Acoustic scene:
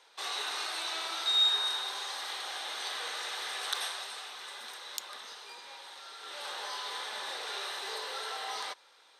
subway station